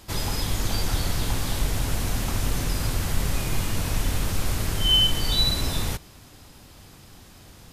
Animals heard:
Black-throated Green Warbler, Hermit Thrush, Ovenbird